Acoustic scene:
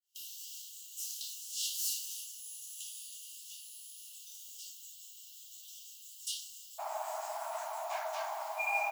elevator